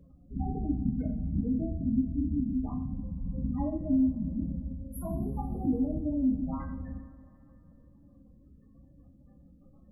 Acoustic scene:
bus